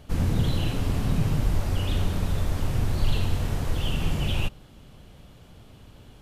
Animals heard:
Red-eyed Vireo, Scarlet Tanager